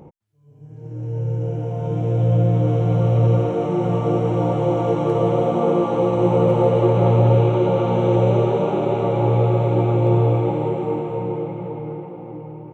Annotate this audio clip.
Short eerie chorus
Short eerie choral 'sting' (want of a better term), can be added to if one wants. Enjoy
chant, choir, chorus, dark, deep, eerie, Gregorian, horror, human, male, octavist, reverb, spooky, vocal, voice